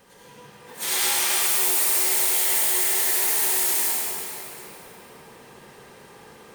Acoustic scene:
restroom